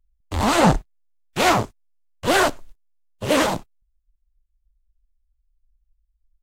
Closing Laptop Case
computer, computer-bag, zip, laptop, laptop-zip